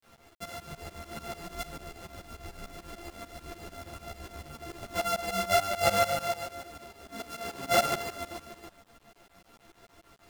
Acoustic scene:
elevator